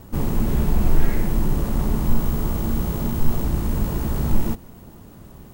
Stereo binaural recording. Wind howling around the windows of a highrise. Windows rattling, eerie atmosphere.
binaural, cold, eerie, field-recording, howling, rattling, stereo, wind, window, windows, winter